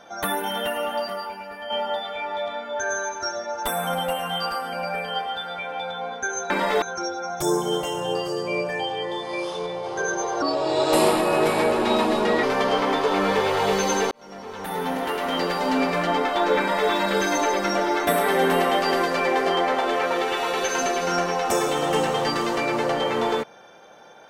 Just like surfing stars in a dream
ambience, ambient, atmos, atmosphere, background, EDM, Magic